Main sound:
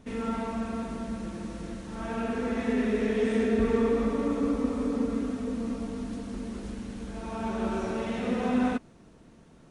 singing